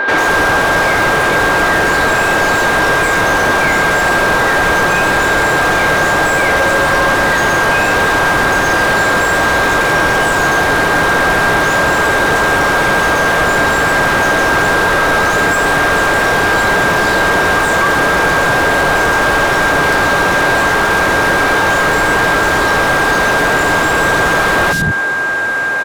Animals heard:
Steely-vented Hummingbird, Yellow-backed Oriole